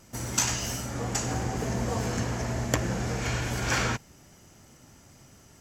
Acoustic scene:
restaurant